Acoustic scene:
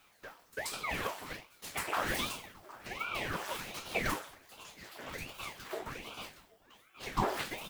restroom